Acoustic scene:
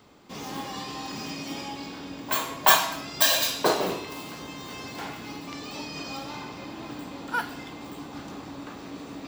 restaurant